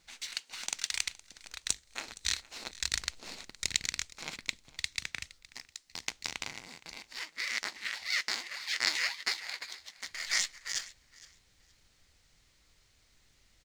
Handling Polystyrene
multi, sample, polystyrene, beyer, ASMR, technica, 13x3, drum, microphone, breckner, scrape, josephson, snare, electrovoice, drums, shure, percussive, sandyrb